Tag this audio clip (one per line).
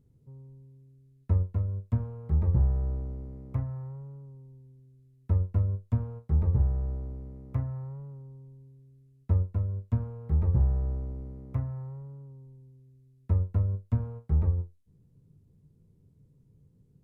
bass-loop
bassloop